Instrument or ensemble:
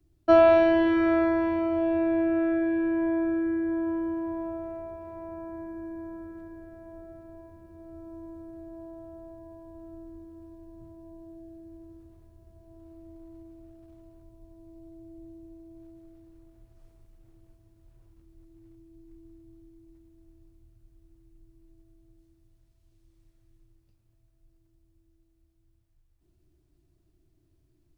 grand piano